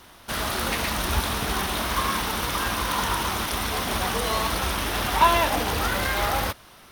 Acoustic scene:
park